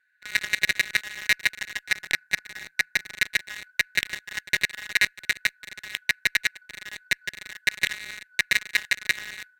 MobilePhone MagneticInt PartII
Second section of an Iphone 4 cycling while attached to a dock, (some kind of unshielded Sony alarm/personal stereo). Recorded with Edirol R-05. Some distortion. Unprocessed. Hotel room ambience. Full version is posted as well.